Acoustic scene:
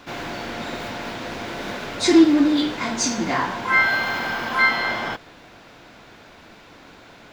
subway